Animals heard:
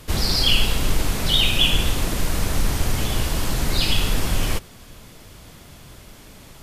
Red-eyed Vireo